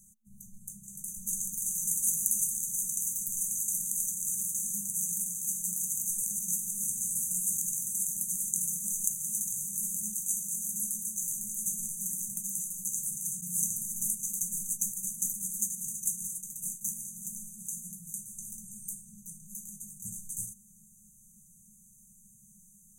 applause medium int small room intimate house show
applause, house, int, intimate, medium, room, show, small